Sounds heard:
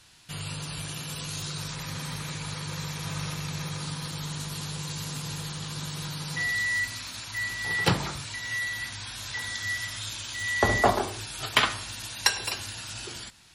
running water